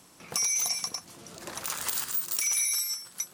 Polozeni retezu
Putting steel chain on concrete floor
floor, steel, chain, metal